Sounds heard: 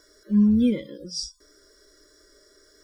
female speech and woman speaking, speech, human voice